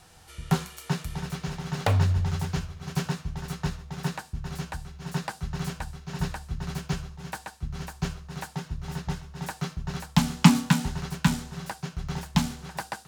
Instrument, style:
drum kit, latin